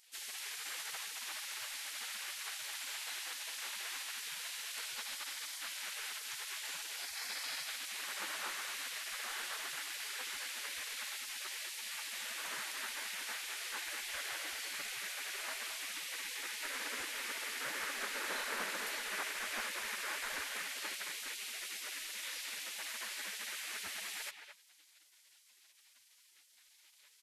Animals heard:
Red-winged Blackbird